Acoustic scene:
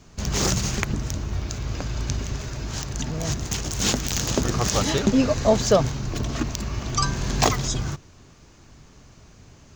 car